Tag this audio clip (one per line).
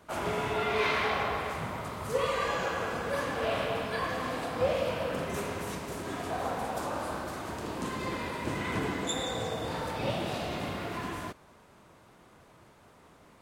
colegiosaobento
colegio
quadra
quadraesportiva